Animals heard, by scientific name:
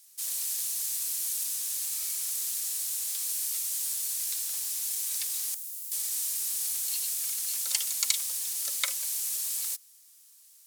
Barbitistes serricauda